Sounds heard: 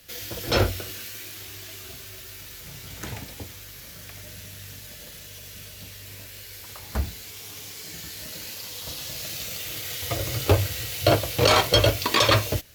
cutlery dishes, running water, wardrobe drawer open close